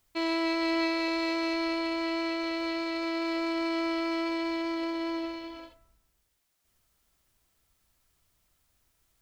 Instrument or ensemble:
violin